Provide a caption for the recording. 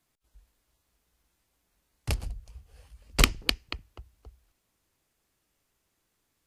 putting down suitcase
Suitcase, Luggage, Putting-down